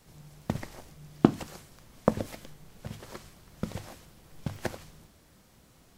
soil 12a squeakysportshoes walk
Walking on soil: squeaky sport shoes. Recorded with a ZOOM H2 in a basement of a house: a wooden container placed on a carpet filled with soil. Normalized with Audacity.